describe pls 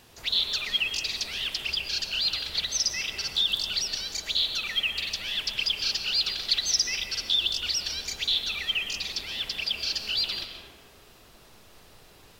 high-pitched, very varied call of a bird. It was perched and very visible, sorry I can't say his name. Recorded in the scrub that surrounds a shallow pond in Doñana Natl Park, south Spain. Sennheiser ME62(K6)>iRiver H120 /canto de un pajaro del que no se el nombre. Matorrales alrededores de una laguna, Doñana
birds, donana, field-recording, nature, spring, tweet